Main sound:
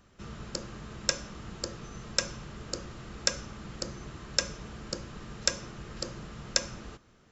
valve